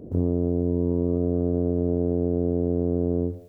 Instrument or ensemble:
bass tuba